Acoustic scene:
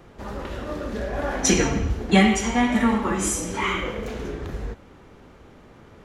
subway station